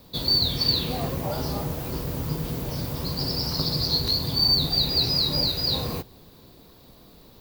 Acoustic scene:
park